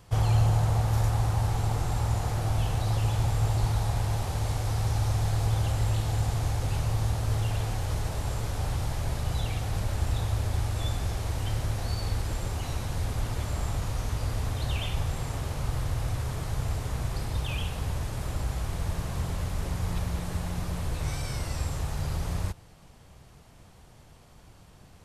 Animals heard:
Gray Catbird, Red-eyed Vireo